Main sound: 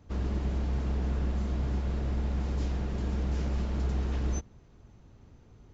fan